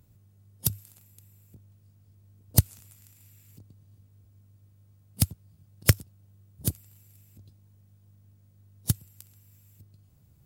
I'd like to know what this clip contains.
Lighting a lighter (regular, not zippo).